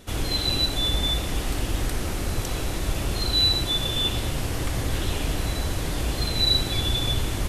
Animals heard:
Black-capped Chickadee